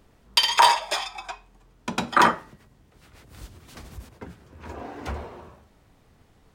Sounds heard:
cutlery dishes, footsteps, wardrobe drawer open close